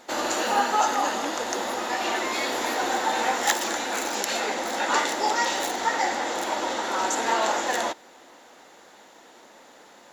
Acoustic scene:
crowded indoor